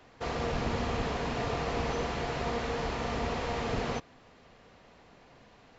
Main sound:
fan